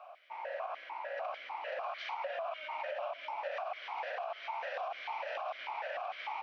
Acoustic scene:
subway